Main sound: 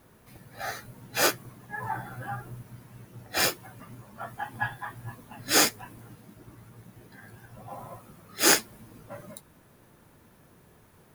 sniff